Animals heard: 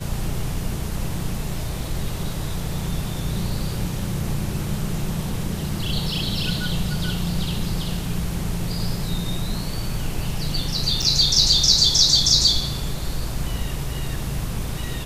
American Robin, Black-throated Blue Warbler, Blue Jay, Eastern Wood pewee, Mourning Warbler, Ovenbird